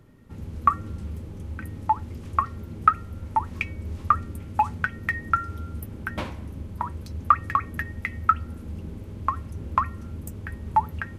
Tropfen im Loch 02
filed-recording water drops groovy into hole
beat, nature, hole, groove, rhythm, water, drop, filed-recording